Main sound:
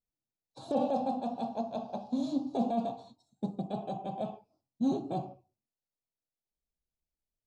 laughter